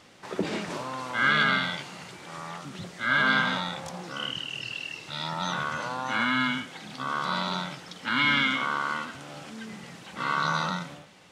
Gnous-En nombre+amb
A lot of wildebeests during their migration in Tanzania recorded on DAT (Tascam DAP-1) with a Sennheiser ME66 by G de Courtivron.
tanzania, africa, gnu, wilbeest